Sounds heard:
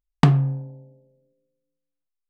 snare drum, drum, percussion, musical instrument, music